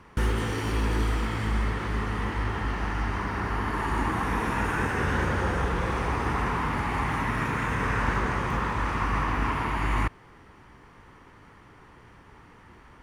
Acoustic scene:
street